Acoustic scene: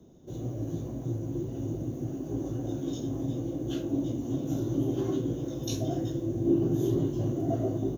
subway